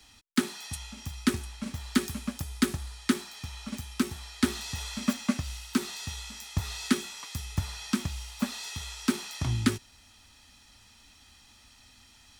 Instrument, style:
drum kit, rock